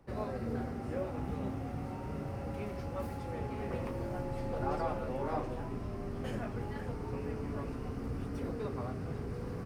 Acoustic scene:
subway